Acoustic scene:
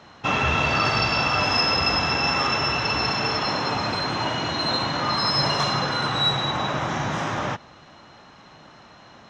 subway station